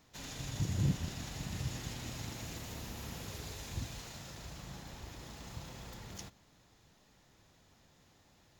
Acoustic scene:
street